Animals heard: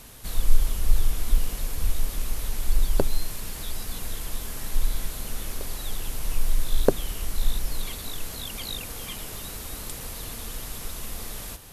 Eurasian Skylark